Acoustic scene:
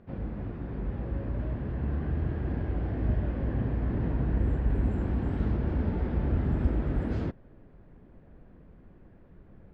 residential area